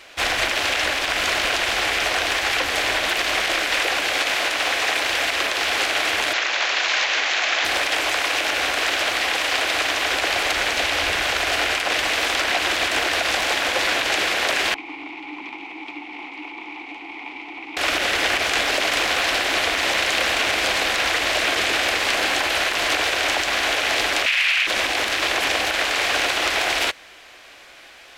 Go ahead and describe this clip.
Reprocessed recording from 2018. Moderate rain recorded in attic. Shingled roof. Discovered mic bump at approx 17-18 secs.